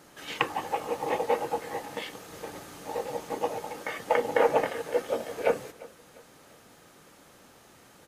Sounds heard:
writing, domestic sounds and home sounds